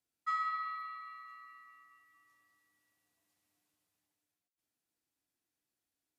flask ping
A stainless steel flask hit with a fingernail making a nice resonant ping. Oops, the flask can be heard moving very slightly, but that doesn't really matter because the ping is still pretty loud over it. Recorded with a 5th-gen iPod touch.